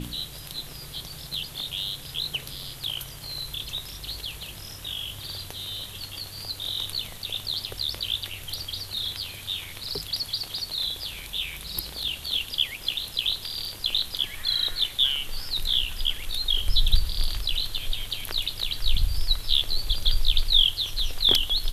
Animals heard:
Erckel's Francolin, Eurasian Skylark